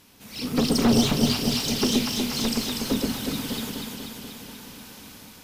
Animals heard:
White-browed Sparrow-Weaver